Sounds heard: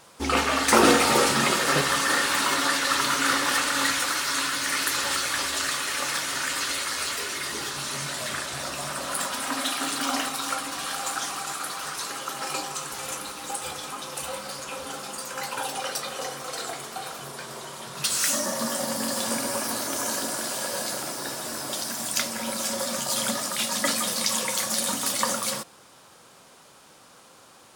running water, toilet flushing